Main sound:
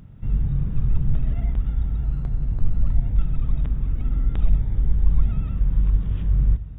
mosquito